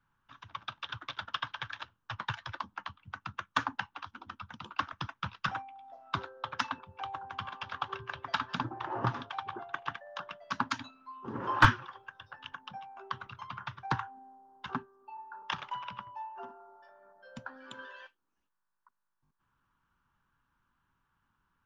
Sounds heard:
keyboard typing, phone ringing, wardrobe drawer open close